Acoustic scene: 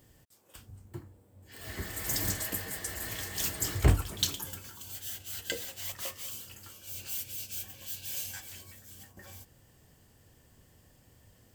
kitchen